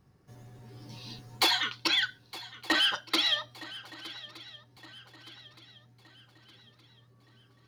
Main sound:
cough